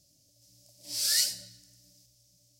Sci-Fi Door
A sci-fi-sounding door effect.
door, door-open, sound-design, sci-fi